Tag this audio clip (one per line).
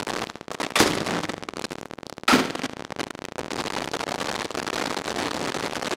closing
bang-shut